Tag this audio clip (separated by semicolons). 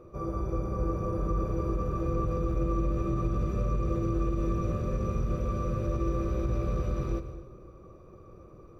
cloudy; pad; space; cinimatic; multisample; soundscape